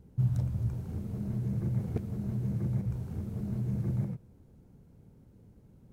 Bowling ball being rolled down an alley. No striking of pins and no diminishment of modulation as ball rolls.